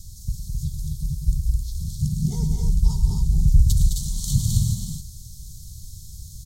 Loud dog bark with echo and splash
A big dog (Rhodesian ridgeback / Great Dane cross) barks loudly with an echo. A splash follows
echo, splash